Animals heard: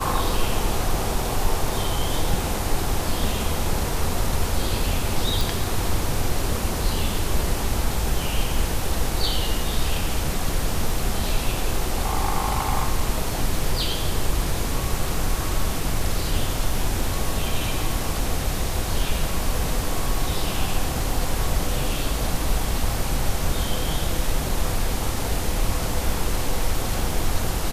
Eastern Wood pewee, Hairy Woodpecker, Red-eyed Vireo